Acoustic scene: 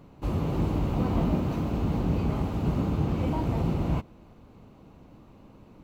subway